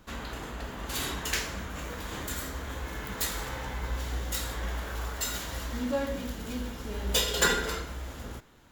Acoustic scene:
cafe